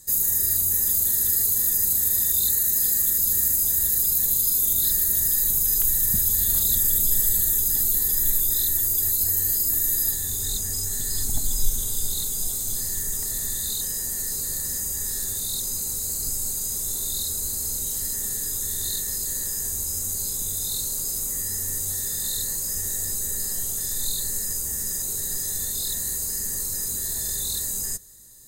Recorded at Choco, Colombia